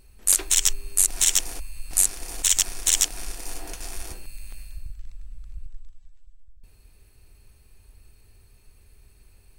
Magical Zap
Energy, light, power of electrons and protons unite! Smash this non-believer into their molecules! For there is no smaller unit of existence!
Edited with Audacity.
rpg, ampere, game, spellcaster, priest, video-game, hexer, electricity, cast, magnetic, zap, zapping, magic, caster, industrial, role-playing-game, shaman, spark, gothic, power, sorcerer, magical, sparks, light, game-sound, volt, spell, witch